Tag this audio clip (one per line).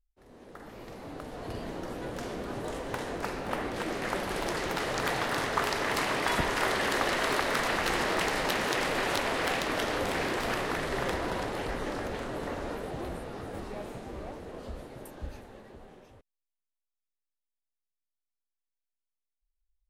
loud
performance
clap
polite
cheer
show
cheers
audience
people
foley
crowd
applause
theater